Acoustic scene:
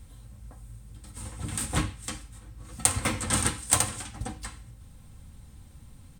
kitchen